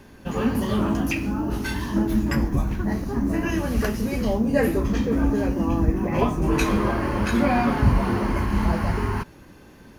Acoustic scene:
cafe